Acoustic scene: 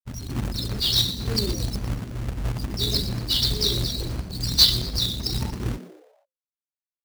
residential area